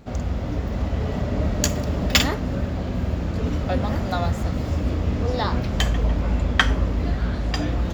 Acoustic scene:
restaurant